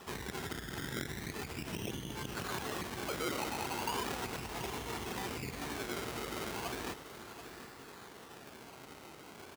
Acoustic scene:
residential area